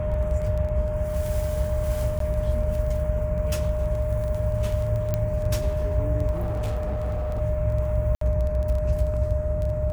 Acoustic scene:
bus